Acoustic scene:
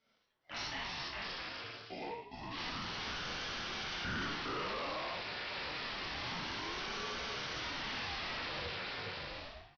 restroom